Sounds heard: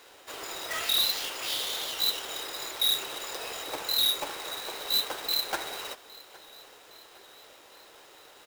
insect, wild animals, animal